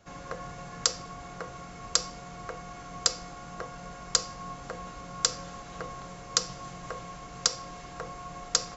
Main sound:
valve